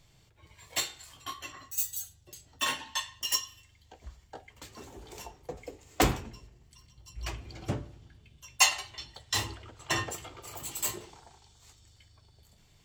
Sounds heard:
coffee machine, cutlery dishes